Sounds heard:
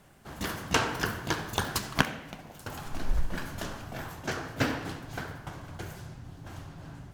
run